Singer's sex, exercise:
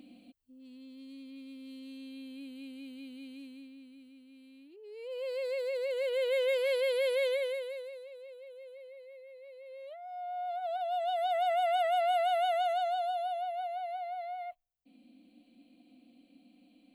female, long tones